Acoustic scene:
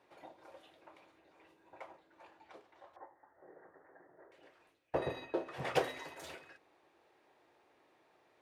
kitchen